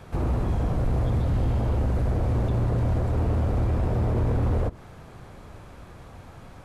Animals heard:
Red-winged Blackbird